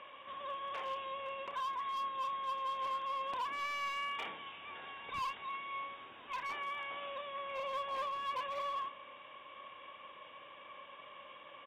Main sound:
mosquito